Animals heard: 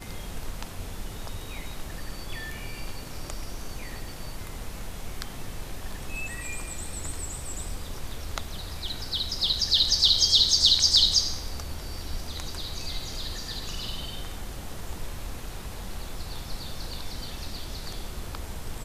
Black-and-white Warbler, Black-throated Blue Warbler, Ovenbird, Veery, White-throated Sparrow, Wood Thrush